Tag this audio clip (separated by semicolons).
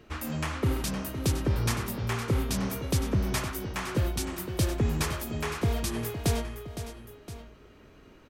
flstudio; loop; techno